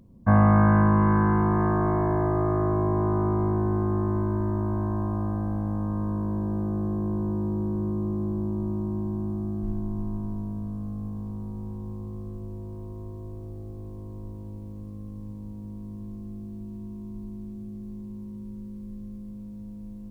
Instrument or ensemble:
grand piano